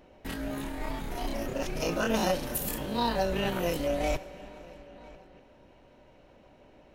Recorded in Velez-Malaga Spain June 2005 using minidisc. The voice is that of a local Spanish market trader and has been heavily processed using delay, filter, and reverb effects.